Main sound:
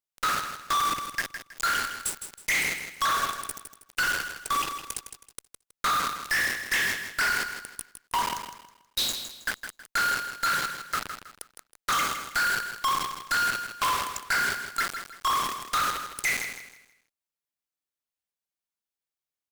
drip